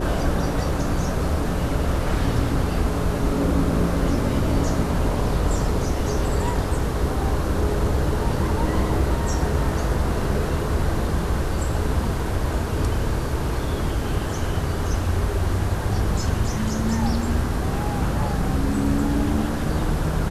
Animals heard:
Rufous-capped Warbler